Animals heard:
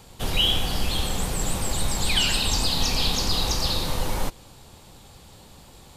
Black-and-white Warbler, Ovenbird, Red-eyed Vireo, Scarlet Tanager